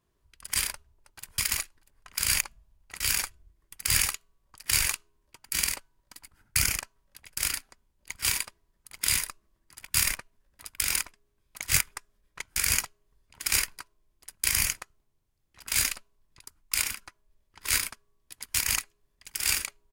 Tin Toys: train manipulation pt.1
This is the recording of little train wind-up tin toy.
Myself while manipulating the broken tin toy.
Metal and spring noises.
spring, metal, metallic